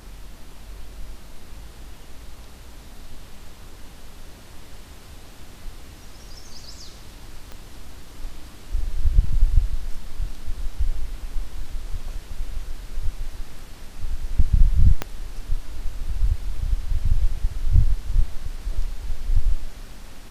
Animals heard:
Chestnut-sided Warbler